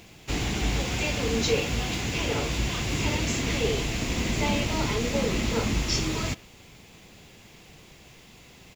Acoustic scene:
subway